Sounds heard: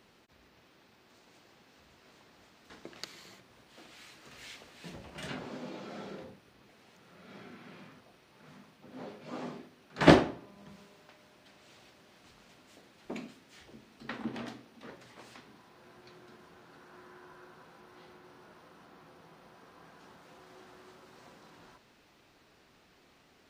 footsteps, wardrobe drawer open close, window open close